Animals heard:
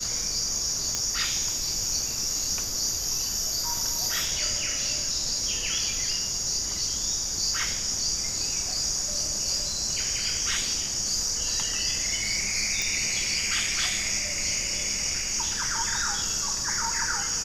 Gray-fronted Dove, Plumbeous Antbird, Plumbeous Pigeon, Russet-backed Oropendola, Thrush-like Wren, Yellow-rumped Cacique, unidentified bird